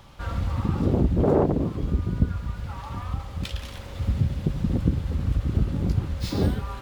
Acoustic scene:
street